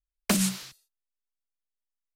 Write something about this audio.
Dubstep Snare 7
A fully synthesized snare made in FL Studio that has not been processed that much.